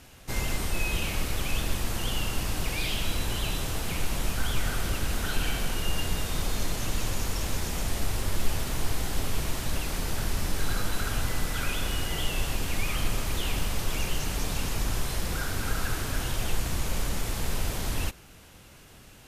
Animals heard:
American Crow, Black-throated Green Warbler, Blackburnian Warbler, Hermit Thrush, Red-eyed Vireo, Scarlet Tanager